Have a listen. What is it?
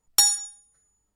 SFX for a fight game- light hit variety